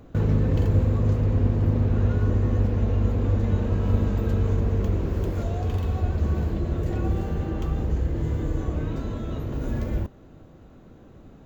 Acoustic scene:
bus